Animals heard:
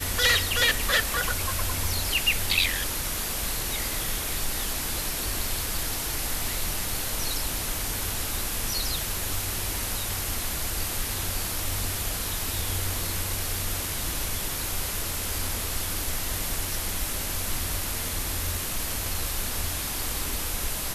Erckel's Francolin, Eurasian Skylark, Warbling White-eye